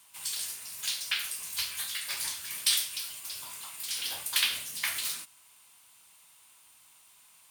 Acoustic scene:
restroom